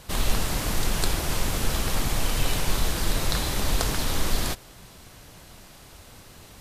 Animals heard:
Ovenbird, Red-eyed Vireo